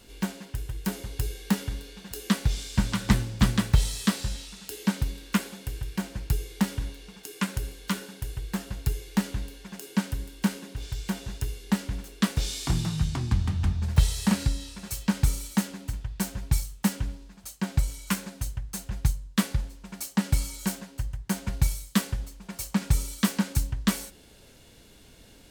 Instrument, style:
drum kit, afrobeat